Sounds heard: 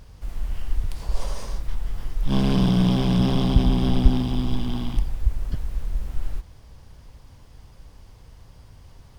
growling, cat, domestic animals and pets, animal